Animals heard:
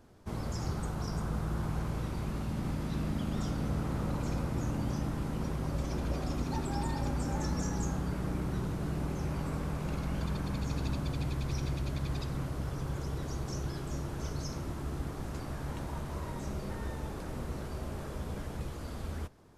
Hoffmann's Woodpecker, Rufous-capped Warbler